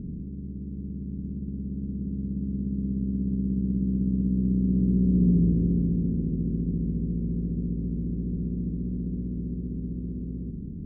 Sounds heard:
car passing by, engine, truck, motor vehicle (road), vehicle, car